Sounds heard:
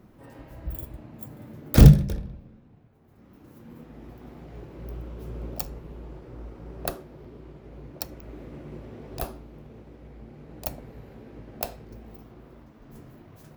door open close, keychain, light switch